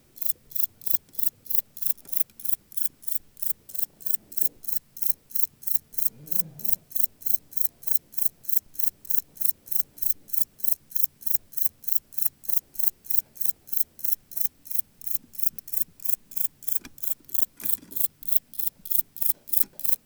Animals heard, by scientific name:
Metrioptera brachyptera